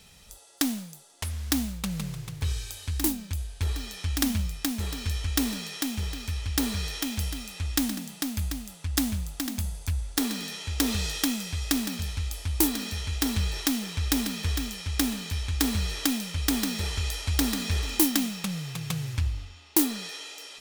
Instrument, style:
drum kit, rock